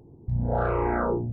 Weird sound effect.
Generated with audacity.
bass, wah, weird-sound